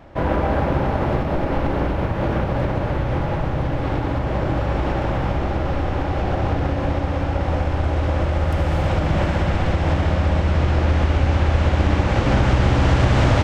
There is a point about 20 seconds in were it gets to hot, but non the less (IMHO)
is a very useable stereo recording
fx, sound